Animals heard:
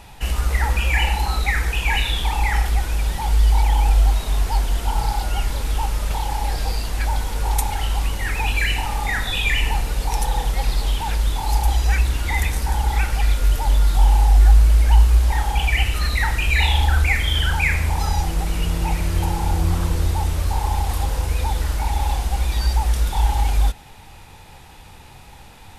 Ring-necked Dove, White-browed Robin-Chat